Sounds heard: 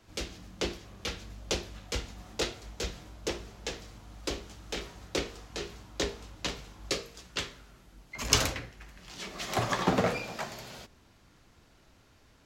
door open close, footsteps